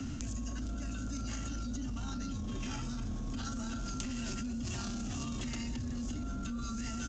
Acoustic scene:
car